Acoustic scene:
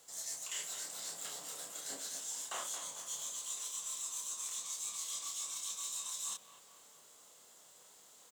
restroom